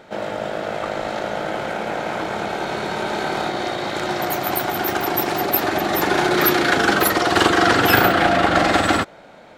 Auto Rickshaw - Approach, Stop
Bajaj Auto Rickshaw, Recorded on Tascam DR-100mk2, recorded by FVC students as a part of NID Sound Design workshop.
Tuk, India, Auto, Ric, Rick, Autorickshaw, Richshaw